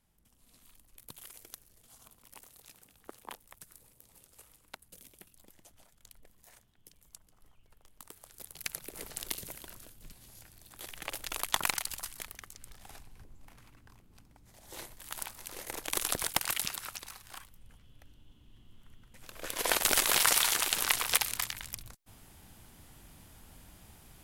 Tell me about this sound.
Rocks falling over rocks, over a steep hill, like a cliff
Small rocks tumbling down a steep hill. We got in the van and drove down a rural road. On the side of that road, we found land with its topsoil removed, stripped also of its plants, but there were lots of rocks and a small cliff where rocks could tumble down. The location where this audio was recorded in Arkansas is shown in a video of our family adventure.
cliff, dirt, land, rocks, sand